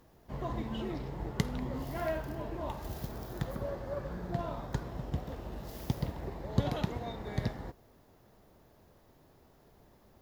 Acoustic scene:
park